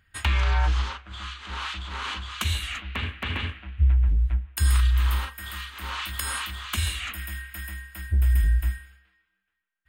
cavatt beat 111 BPM M
A beat to shop up and use in numbers of ways. Loops fine in 111 BPM. Made with my DAW and samples, nothing to original I guess.
break, bass, triangle, beat